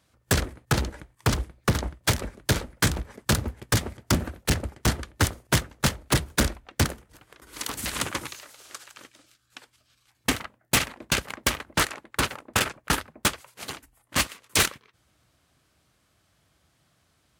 Paper-covered Cardboard Impacts
Recording of me punching paper taped to a cardboard box full of VHS tapes in plastic shells, using a TASCAM DR-05X. Silences between hits removed in Audacity, used as sweetener for piñata impacts
You're welcome to share links to your work featuring this sound in the comment section.
While I appreciate and encourage you to credit this account in your work, it's not necessary.
cardboard, foley, hit, impact, paper, pinata, punch, thud